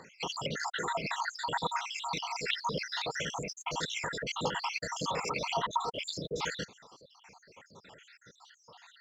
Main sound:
pump